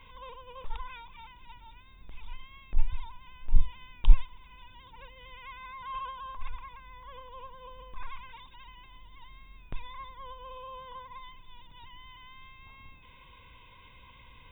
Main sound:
mosquito